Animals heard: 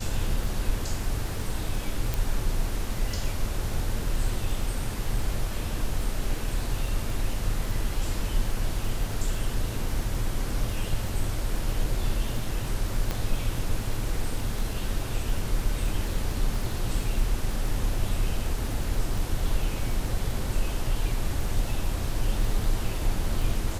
Ovenbird, Red-eyed Vireo